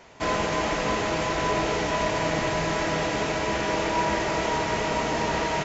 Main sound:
fan